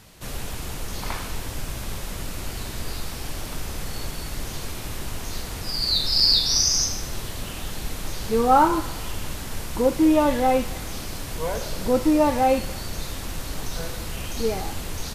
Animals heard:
Black-throated Blue Warbler, Black-throated Green Warbler, Least Flycatcher